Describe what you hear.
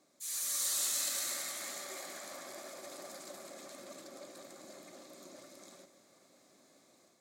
cooling down hot saucepan with water
Cooling down a hot metal saucepan with tap water. Sound recorded with the Mini Capsule Microphone attached to an iPhone.
cool, cracking, down, kitchen, metal, pouring, saucepan, water